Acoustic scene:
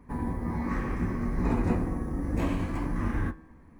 elevator